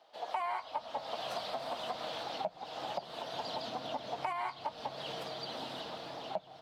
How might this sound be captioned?
a mix of several chickens and a roster
BWWACK, chickens, pultry